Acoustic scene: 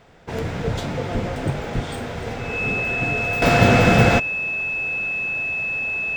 subway